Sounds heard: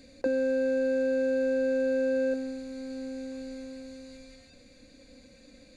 keyboard (musical), musical instrument, music